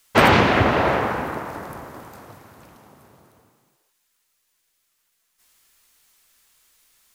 Gun Version 2 without forward bolt
This is the second version without the mechanical bolt. Maybe can be used for bolt action rifles.
Made this is ableton live, it is multilayered with the top end of a 9mm and the low/mid range of an ak47. Another carbine sound is faded in after the transients to give more sustain. Two reverbs fade in and out creating a smooth transition and blend. A little white noise is added for subtle sheen and air.
All the layers were grouped together into a single band compressor and ran through serum fx distortion and then into a krush distortion plugin for added fatness. A blending reverb was used to glue the sounds into the same space and ran into a final transient designer which is adding a little more snap and punch and clipping the excess transients off.